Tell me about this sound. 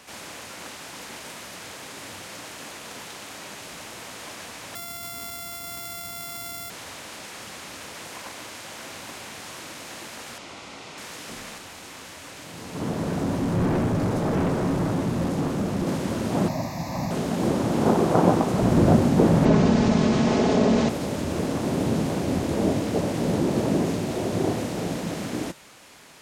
A few moments of a thunderstorm at night. AT835ST microphone into Oade FR-2LE.
lightning, storm, thunderstrom, thunder, rain, field-recording